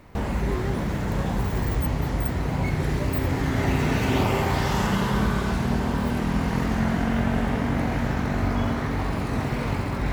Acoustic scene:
street